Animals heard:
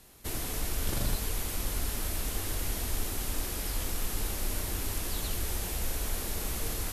Eurasian Skylark